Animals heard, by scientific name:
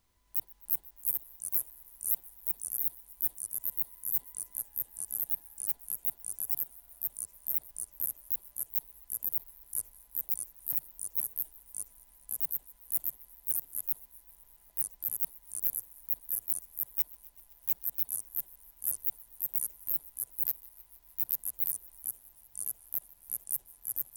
Phaneroptera nana